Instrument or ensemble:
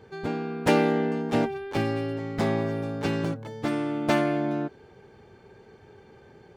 acoustic guitar